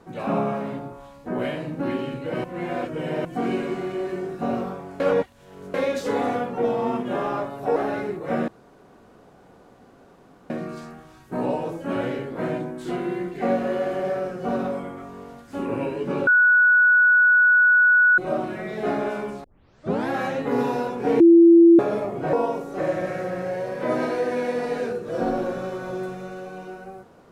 Good King Wenceslas
Group of 18 Australians singing the first three verses, in a lounge room, with a piano. Recorded on a Marantz PMD 661, 6 September 2019, with a Rode NT4.
carol, gathering, Christmas, family, home, traditional